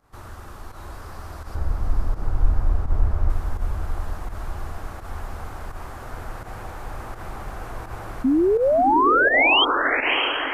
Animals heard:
Black-throated Blue Warbler